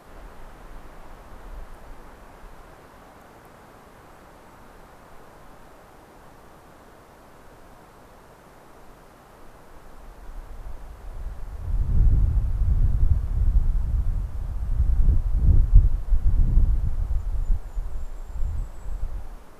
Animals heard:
Golden-crowned Kinglet